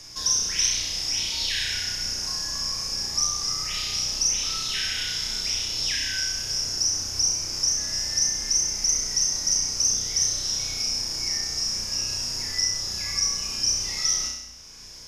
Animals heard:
Black-capped Becard, Black-faced Antthrush, Dusky-capped Greenlet, Hauxwell's Thrush, Screaming Piha, unidentified bird